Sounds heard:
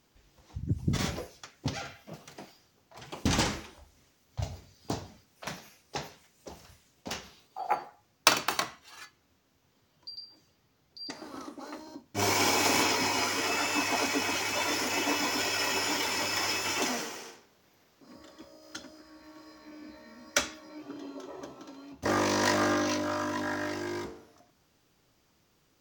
coffee machine, door open close, footsteps